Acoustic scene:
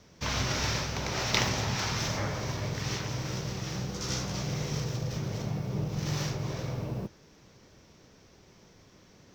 elevator